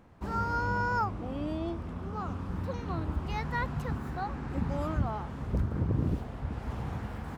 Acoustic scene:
street